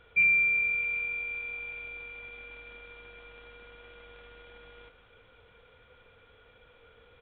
just the single note. no effect.
note, rhodes